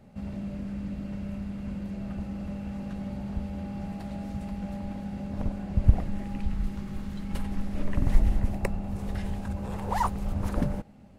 Glasgow on the plane 060716
06.07.2016: around 2:00 p.m. Airport in Glasgow - on the plane. General atmo of boarding. Recorder - zoom h1, no processing.
airplane, noise, plane, take-off